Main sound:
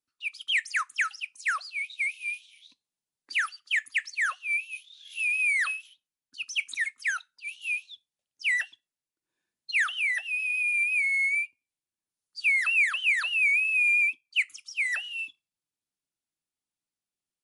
bird chirp